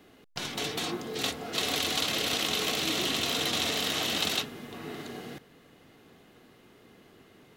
I heard this sound coming out of bank machine at college, so why not recording it and edit? :D